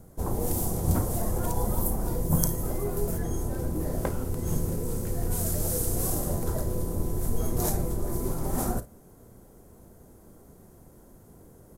At a department store checkout lane. One can hear the sounds of the cash-registers ringing out various items. Recorded with r-05 built in microphones
ambiance, beep, beeping, cart, cash, cash-register, department-store, hum, mall, men, moving, register, shop, shopping-mall, store, walking, women